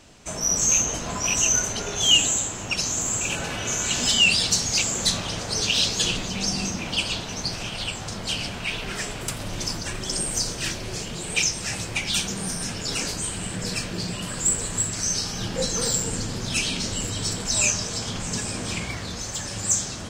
Birds Chirping on a Tree 2
Recorded the birds chirping on the tree just outside my window, cleaned it as best as I could but still some city sounds (construction, planes etc.) is audible.
Bird, Birds, Chirping, City, Environmental, field-recording